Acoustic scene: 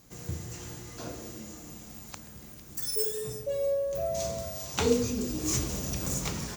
elevator